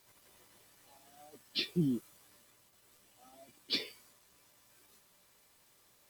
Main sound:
sneeze